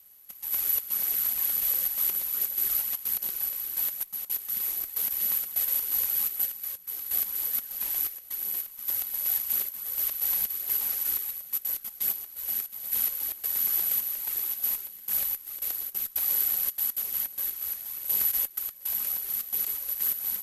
Russian FM NordLead 3 3
nordlead, 1, 3